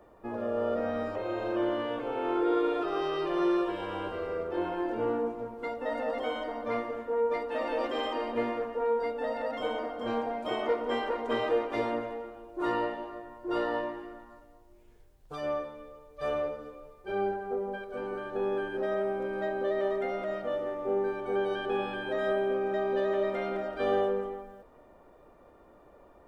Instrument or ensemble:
wind octet